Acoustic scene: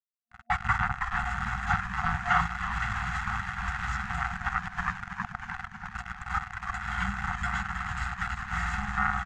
restaurant